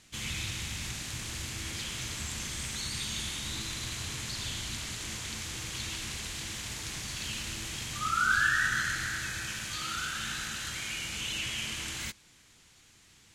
Ambient-01 JungleHills
ambient track of a jungle setting with light rain.
jungle, rain-forest, ambient